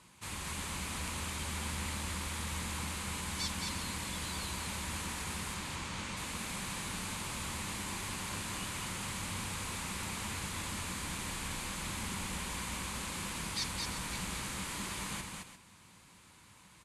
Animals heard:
Hawaii Amakihi